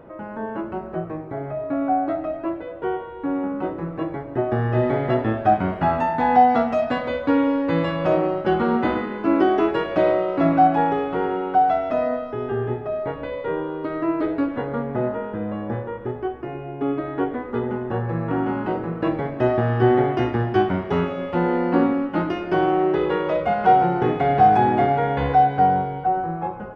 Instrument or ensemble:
solo piano